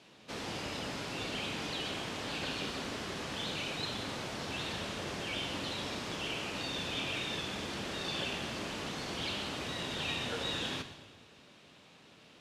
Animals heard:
Blue Jay, Blue-headed Vireo, Red-eyed Vireo